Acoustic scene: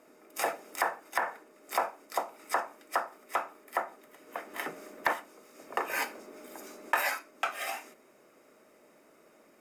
kitchen